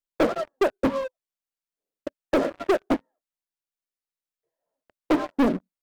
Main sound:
cough